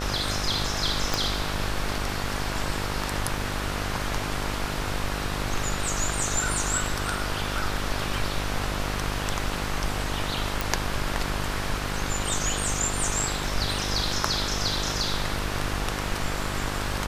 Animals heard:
American Crow, Blackburnian Warbler, Ovenbird, Red-eyed Vireo